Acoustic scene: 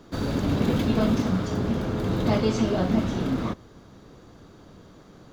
bus